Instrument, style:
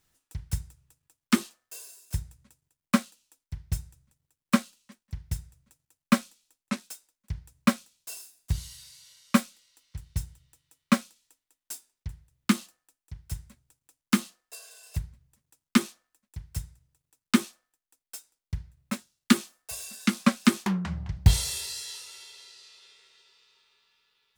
drum kit, rock